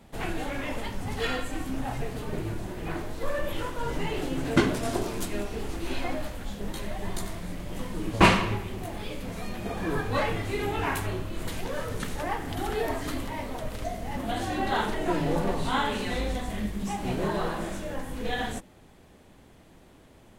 moulay idriss people1
People talking in Moulay Idriss, Morocco